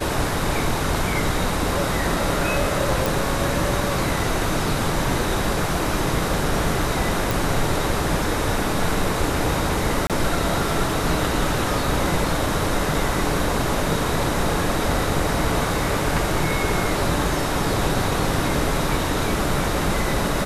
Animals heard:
Yellow-backed Oriole